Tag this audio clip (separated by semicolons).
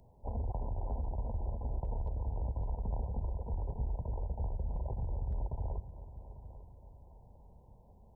ambient; background; computer; Earthquake; effect; environment; explosion; generated; pitch; rocks; voice